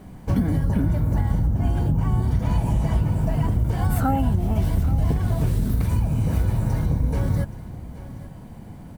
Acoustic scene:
car